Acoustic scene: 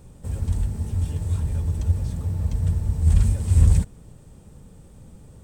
car